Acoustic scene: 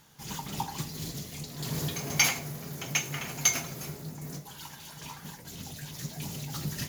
kitchen